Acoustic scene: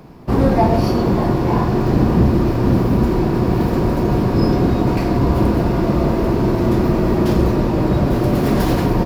subway